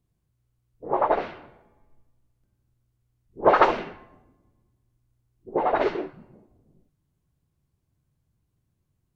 SHEET METAL BEND NOISE 1
A stereo recording of a 4' x 4' piece of sheet metal being shook around.
Stereo Matched Oktava MC-012 Cardioid Capsule XY Array.
bending, field-recording, metallic